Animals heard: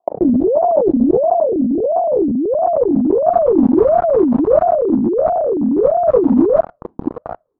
Ovenbird, Red-eyed Vireo